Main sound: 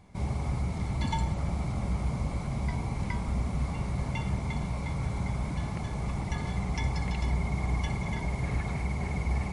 cowbell